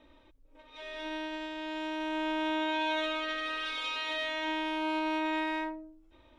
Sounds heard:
bowed string instrument, musical instrument, music